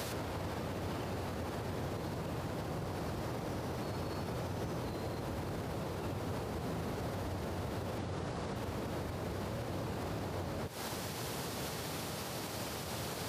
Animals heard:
Black-throated Green Warbler